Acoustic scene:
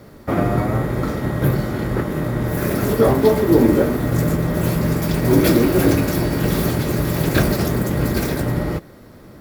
cafe